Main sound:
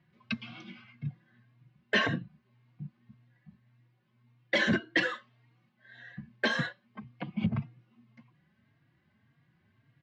cough